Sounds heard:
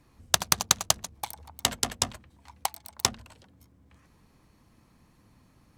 typing, domestic sounds and home sounds